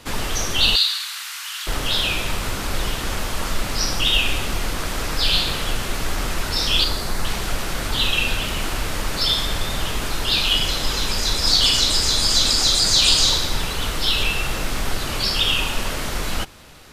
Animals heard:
Ovenbird, Red-eyed Vireo